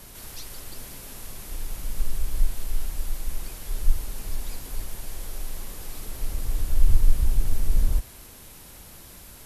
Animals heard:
Hawaii Amakihi